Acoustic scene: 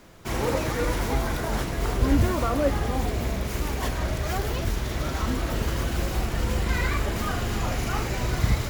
residential area